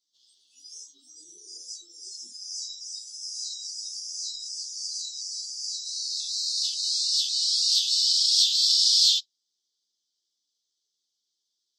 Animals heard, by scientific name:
Neotibicen pruinosus